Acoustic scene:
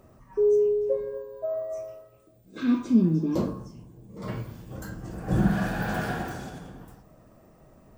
elevator